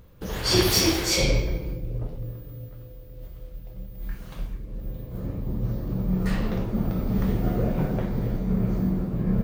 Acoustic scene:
elevator